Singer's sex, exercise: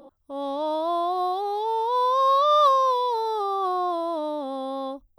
female, scales